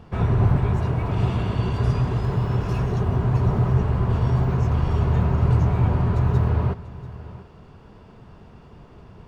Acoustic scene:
car